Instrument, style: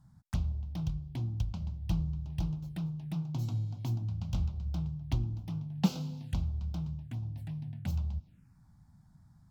drum kit, rock